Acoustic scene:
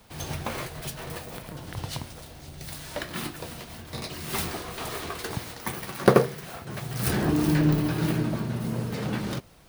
elevator